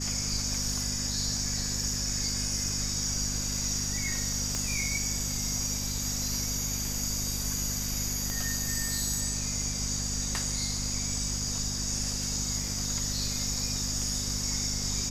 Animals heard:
Hauxwell's Thrush, Little Tinamou, unidentified bird